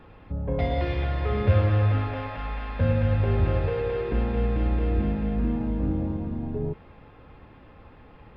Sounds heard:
piano, keyboard (musical), musical instrument, music